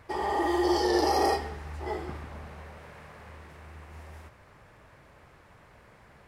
Monos Aulladores - Howler monkeys
A group of howler monkeys hanging on the trees near a street.
Un grupo de monos aulladores sobre los árboles frente a una carretera.
rainforest, street, tropical, monkeys, monkey, rain-forest, jungle, animal